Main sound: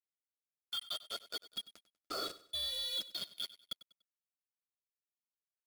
laughter